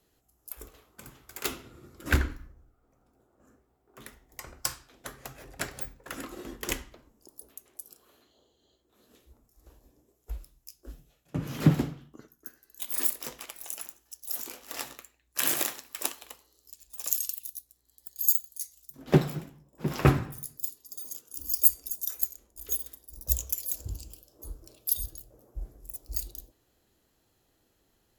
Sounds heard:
footsteps, keychain, wardrobe drawer open close, window open close